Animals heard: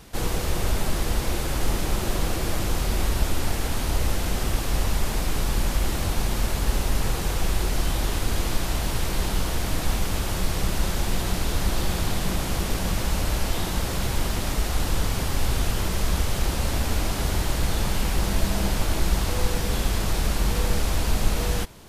Mourning Dove